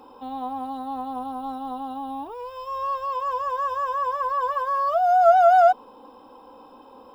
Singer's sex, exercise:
female, long tones